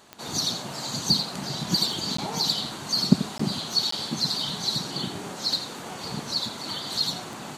Birds (at Cloisters NYC )
This sound was recorded at The CLoisters museum in New York City.